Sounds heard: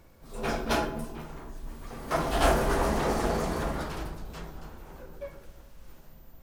sliding door, door, domestic sounds and home sounds